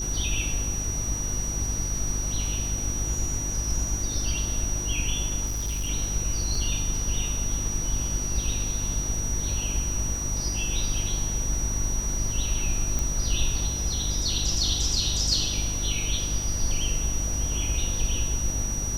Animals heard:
Black-throated Blue Warbler, Brown Creeper, Ovenbird, Red-eyed Vireo, Scarlet Tanager